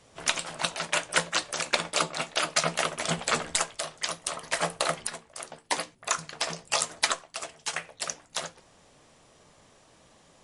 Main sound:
footsteps